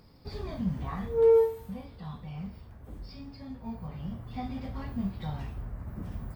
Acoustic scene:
bus